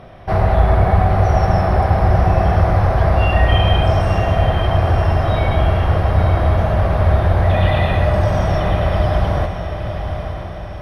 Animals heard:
American Goldfinch, Wood Thrush, unidentified bird